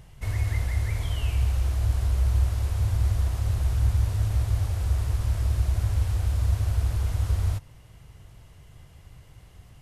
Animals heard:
Northern Cardinal